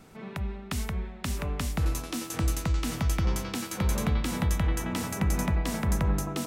Cyber Race
I created this song using Soundtrap. It's basically a song that can be used in a race game.
music, techno, race, game